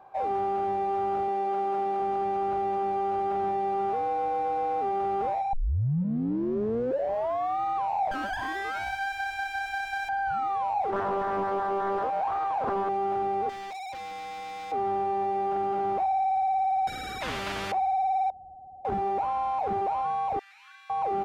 Feedback loop made by running aux send out to input and adjusting EQ, pan, trim and gain knobs. Added in another stereo input from zoom bass processor.